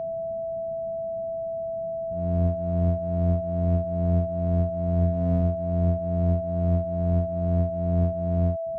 my bass audiosample, 120 to 140 bmp
electronica, trance, acid, dance, bass